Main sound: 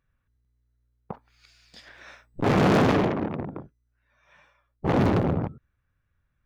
sigh